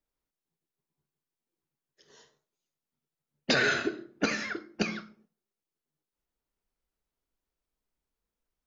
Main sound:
cough